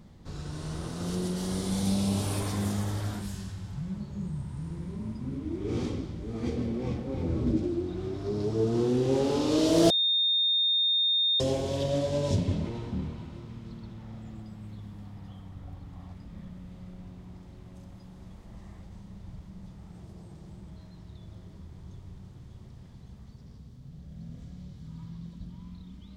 Trackside Goodwood
Recorded opposite the start at Goodwood Circuit on a wet and windy day in March. Cars pulling out one at a time on wet tarmac.
Mixpre3 and Rode SVMX.
car, engine, goodwood, motor, noise, racing, supercar, track, uk, wet, windy